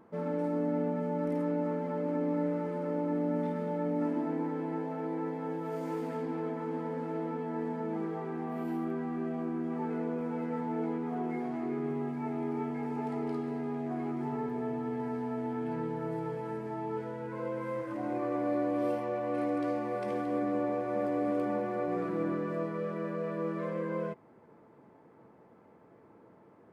Loreta Organ
Live-recorded Organ performance in Loreta Prague Castle.
musician, music, organist, live-music, church, live, live-recording, organ, live-performance, performing